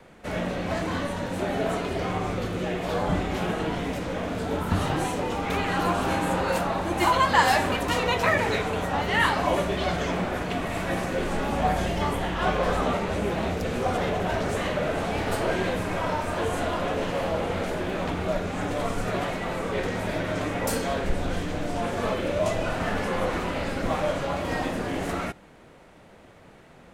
Mall Ambiance New
I recorded a Spur Restaurant inside Menlyn Mall